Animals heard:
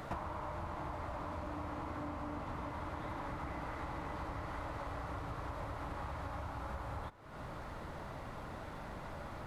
Eastern Towhee